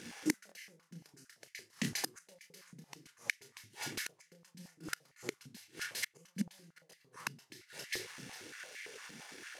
Loop2 005 OverTheTopTomFill
I recorded myself beatboxing with my Zoom H1 in my bathroom (for extra bass)
This is a rather over-the-top tom fill at 120bpm.
120bpm, Dare-19, beatbox, fill, loop, percussion, rhythm, rhythmic, tom